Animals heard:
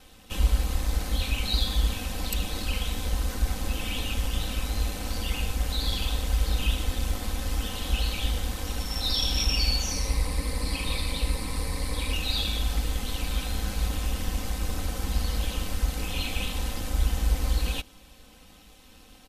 Black-throated Green Warbler, Blue-headed Vireo, Eastern Wood pewee, Red-eyed Vireo